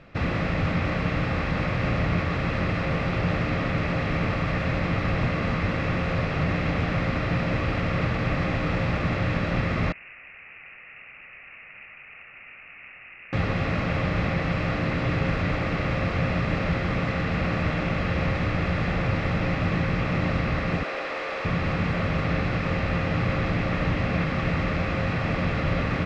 metro subway hallway corner noise heavy ventilation rumble
corner, metro, rumble